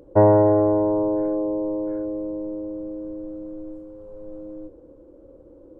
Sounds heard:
acoustic guitar, guitar, plucked string instrument, musical instrument, music